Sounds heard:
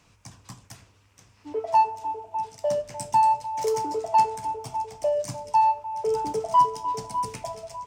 keyboard typing, phone ringing